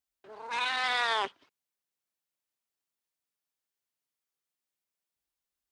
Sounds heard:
meow, cat, domestic animals and pets, animal